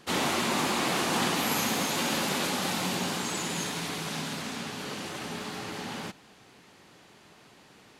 rainy city traffic
Rainy day recording of a busy street in Manhattan -- November, morning rush hour. Created using an iPhone App.